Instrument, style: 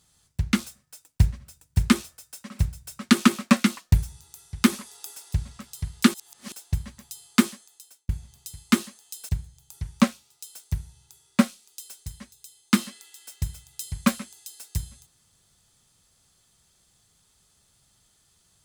drum kit, rock